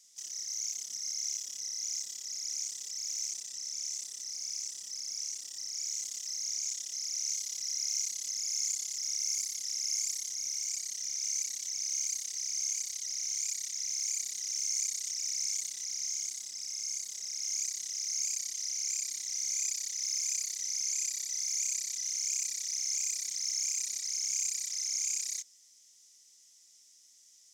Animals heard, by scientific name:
Mecopoda elongata